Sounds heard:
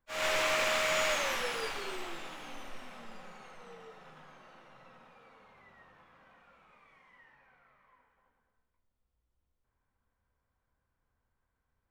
domestic sounds and home sounds